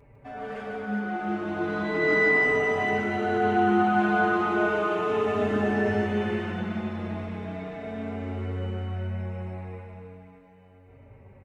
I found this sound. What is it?
A 14 second fragment of scary music. It could be used to do a soundtrack.